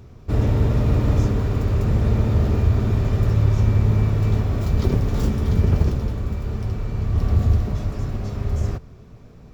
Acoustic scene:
bus